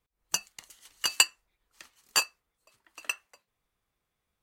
Some bottles moving.
Animation, SFX, Hit, Clink